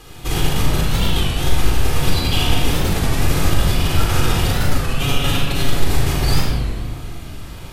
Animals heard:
Eastern Wood pewee, Red-eyed Vireo